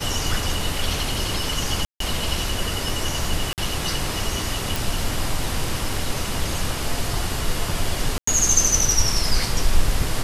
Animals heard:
Rufous-tailed Hummingbird